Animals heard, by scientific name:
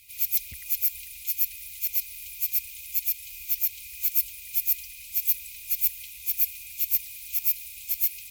Platycleis intermedia